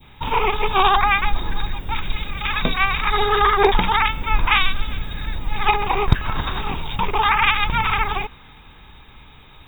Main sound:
mosquito